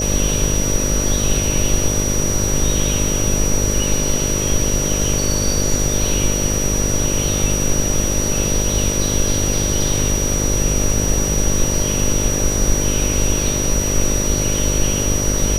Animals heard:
Black-throated Green Warbler, Ovenbird, Red-eyed Vireo